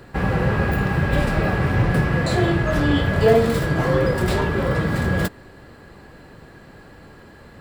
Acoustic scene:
subway